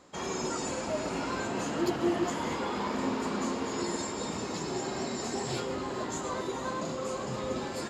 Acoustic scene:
street